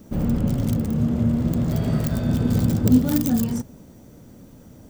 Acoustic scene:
bus